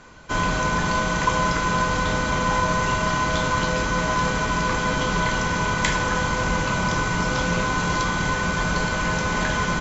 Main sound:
pump